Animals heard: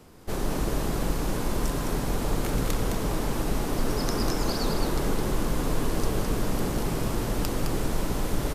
Magnolia Warbler